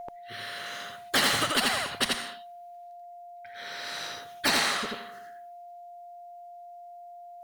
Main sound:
cough